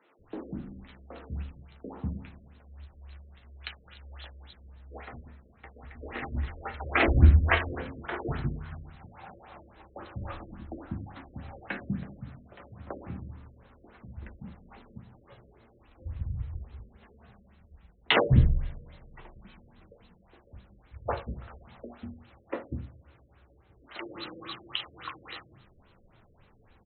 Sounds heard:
door open close, footsteps, keychain, running water